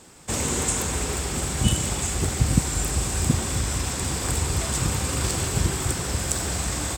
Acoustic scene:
street